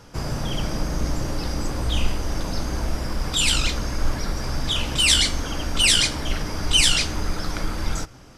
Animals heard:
Boat-billed Flycatcher